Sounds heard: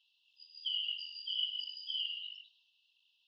bird, wild animals, animal